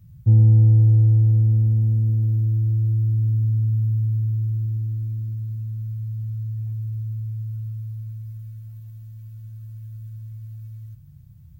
A7th up
Standard open A Major 7th chord. The same as A Major except the G (3rd) string which has the 1st fret held. Up strum. If any of these samples have any errors or faults, please tell me.
7th, acoustic, chords, clean, guitar, nylon-guitar, open-chords